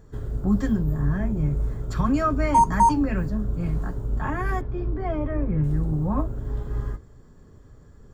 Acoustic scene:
car